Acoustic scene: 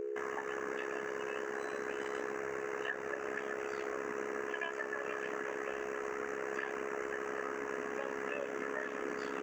subway